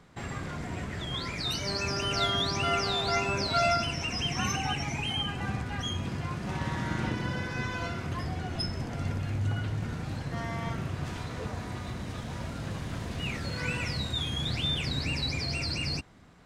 LS 33498 PH Street
Street ambience before new year in Philippines.
I made this recording during the afternoon of December 31st of 2016, in a street of Calapan city (Oriental Mindoro, Philippines).
You can hear heavy traffic, many people talking, walking, and using horns.
Recorded with an Olympus LS-3 and a Luhd PM-01M mono microphone (Primo em172).
Fade in/out and high pass filter 120Hz -6dB/oct applied in Audacity.
ambience, city, field-recording, horns, new-year, people, Philippines, street, talking, traffic, vehicles, voices